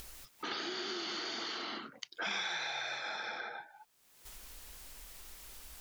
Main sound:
sigh